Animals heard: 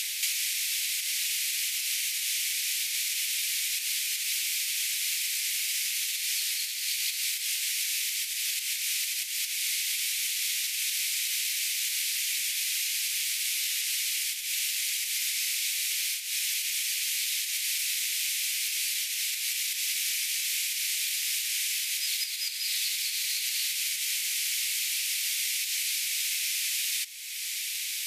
Yellow-rumped Warbler